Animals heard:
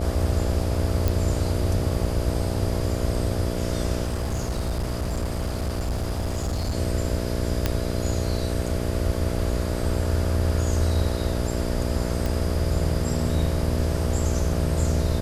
Black-capped Chickadee